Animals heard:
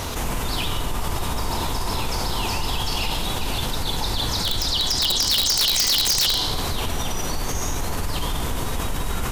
Black-throated Green Warbler, Ovenbird, Red-eyed Vireo, Scarlet Tanager, White-throated Sparrow